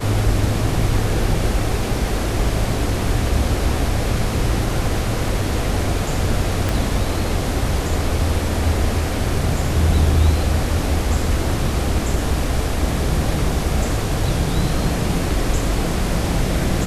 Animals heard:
Eastern Wood-Pewee